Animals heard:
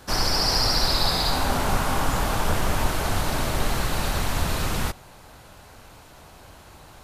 Dark-eyed Junco, Pine Warbler